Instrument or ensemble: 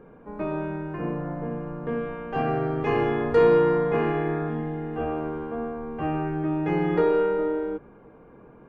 solo piano